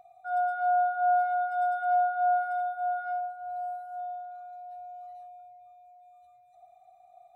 Nepal Singing Bowl
A small singing bowl from Nepal. Struck 3 times and let ring. Then sung twice with a leather wrapped beater. Pitch is somewhere between F and F# with plenty of overtones.